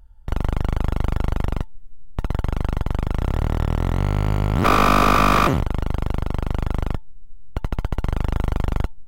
ticking cracklebox
I was just goofing around on my crackle-box, connected to a contact
microphone. Contact mic went into my mixer and after that straight to
my computer. Used "Chainer" to run the signal through some vst-plugins (DFX geometer and Murder).
This part is a more rhythmic, the box produces a nice ticking, clicking and popping sound.